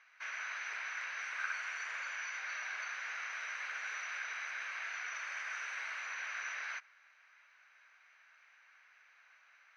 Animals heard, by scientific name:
Phyllomedusa distincta